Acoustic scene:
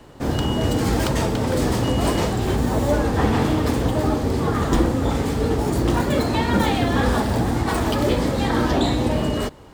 crowded indoor